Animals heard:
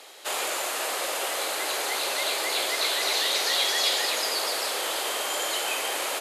Ovenbird